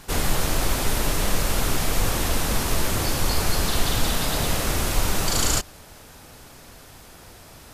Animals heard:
Northern Waterthrush, Red Squirrel